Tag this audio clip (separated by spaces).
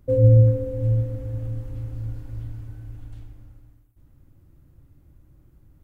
impact metal mallet clang